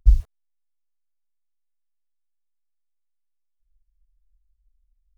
Dirty Tony's Kick Drum Mx 075
This is the Dirty Tony's Kick Drum. He recorded it at Johnny's studio, the only studio with a hole in the wall!
It has been recorded with four mics, and this is the mix of all!
realistic, raw, punk, tonys, drum, dirty, kit, kick, pack, tony